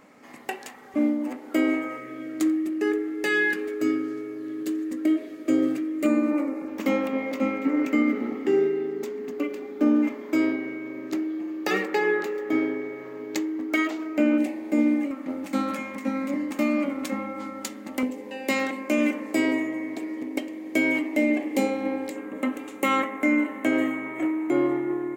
Two String Sing
Uneek guitar experiments created by Andrew Thackray
strings, instrumental